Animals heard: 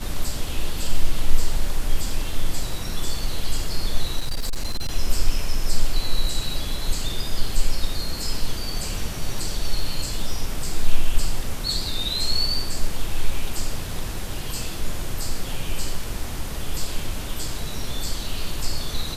Black-throated Green Warbler, Eastern Chipmunk, Eastern Wood pewee, Red-eyed Vireo, Winter Wren